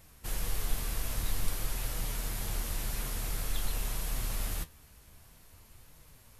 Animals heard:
Eurasian Skylark, Hawaii Amakihi